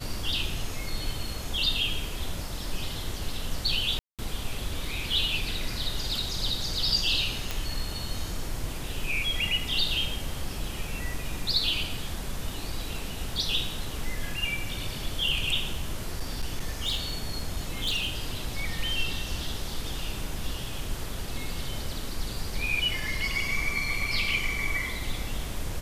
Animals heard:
Black-throated Green Warbler, Eastern Wood pewee, Ovenbird, Pileated Woodpecker, Red-eyed Vireo, Wood Thrush